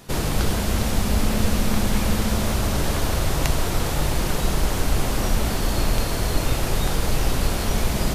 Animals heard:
Winter Wren